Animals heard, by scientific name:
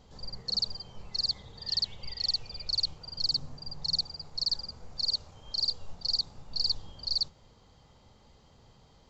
Gryllus campestris